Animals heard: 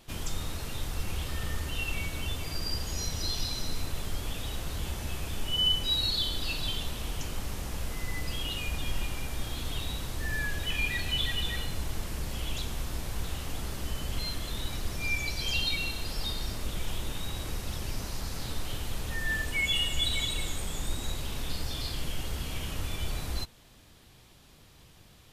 Black-and-white Warbler, Chestnut-sided Warbler, Eastern Wood pewee, Hermit Thrush, Red-eyed Vireo